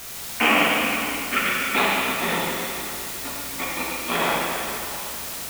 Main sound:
throat clearing